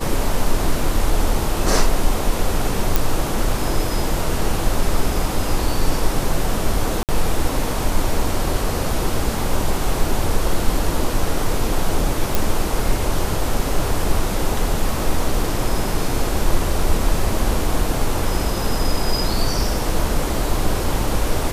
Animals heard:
Black-throated Green Warbler